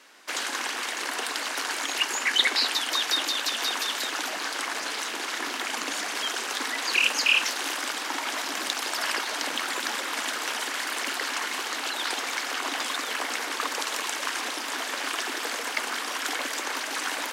20070504.Sierra.stream.02
A stream in Sierra Morena (S Spain), bird calls (Nightingale) in background
field-recording, nature, stream, water